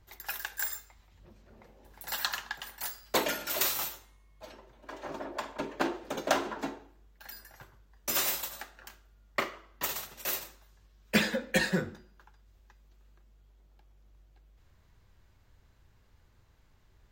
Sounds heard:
cutlery dishes